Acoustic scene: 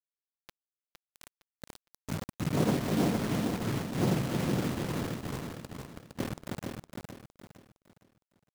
park